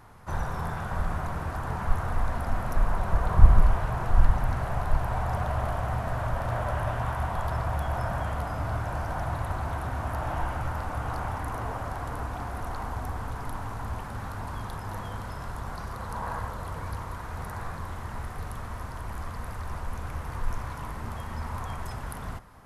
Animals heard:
Song Sparrow